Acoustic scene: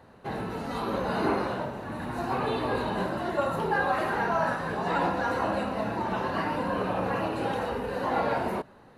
cafe